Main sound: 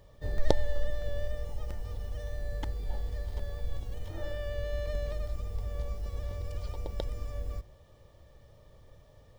mosquito